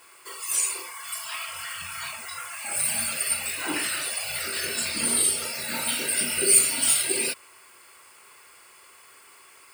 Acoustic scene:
restroom